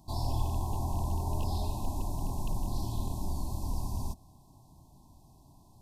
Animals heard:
Black-throated Blue Warbler, Eastern Chipmunk, Red-eyed Vireo